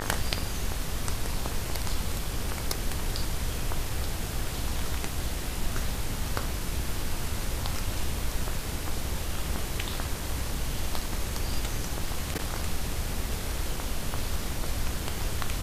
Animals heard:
Black-throated Green Warbler